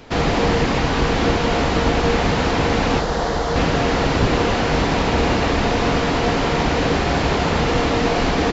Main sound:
fan